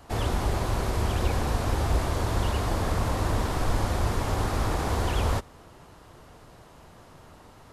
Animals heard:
Red-eyed Vireo